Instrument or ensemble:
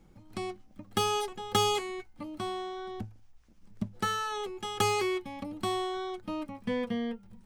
acoustic guitar